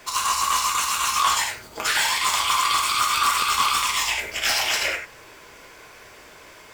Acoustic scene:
restroom